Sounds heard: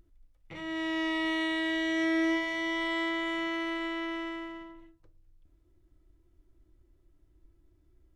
bowed string instrument, musical instrument, music